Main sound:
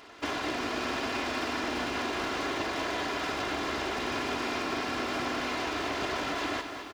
slide rail